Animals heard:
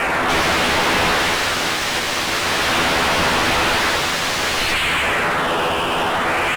Eurasian Skylark, Hawaii Amakihi